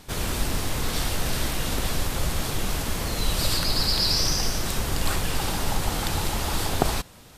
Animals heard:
Black-throated Blue Warbler